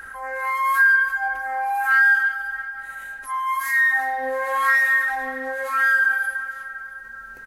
Flute Play C - 13
Recording of a Flute improvising with the note C
Acoustic, Flute, Instruments